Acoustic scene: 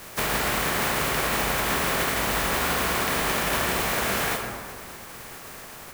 cafe